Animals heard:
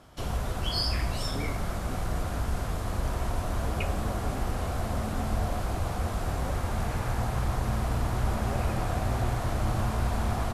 Gray Catbird